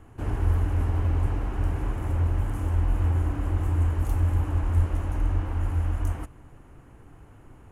Stereo file of Newcastle's Metro. Left channel is a contact mic attached beneath a Metro bridge. Right channel is the ambience. Internal sounds of the rail-line with external environment.
Recorded with Zoom F8, DPA 4060 and JrF Contact Mic